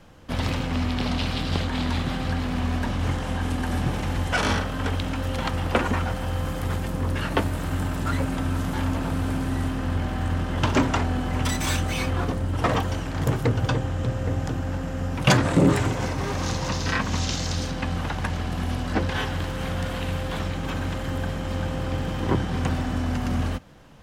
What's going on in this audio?
excavator MF 860 exterior engine digging in the ground metallic hits close with engine mono
This sound effect was recorded with high quality sound equipment and comes from a sound library called Excavator MF 860 which is pack of 83 high quality audio files with a total length of 145 minutes. In this library you'll find various engine sounds recorded onboard and from exterior perspectives, along with foley and other sound effects like digging.
car, clunk, construction, dig, digger, drive, driving, effect, engine, excavator, exterior, gas, grass, ground, heavy, machine, machinery, mechanical, mf, pushing, sound, vehicle